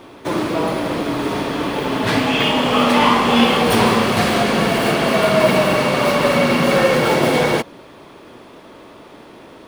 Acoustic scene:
subway station